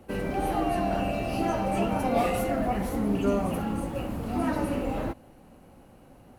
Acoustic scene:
subway station